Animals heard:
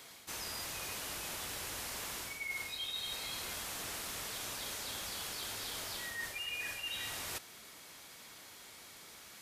Black-throated Green Warbler, Hermit Thrush, Ovenbird